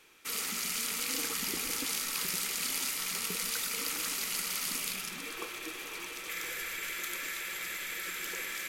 Water tap flow different strenght bathroom CsG
running, sink, tap, water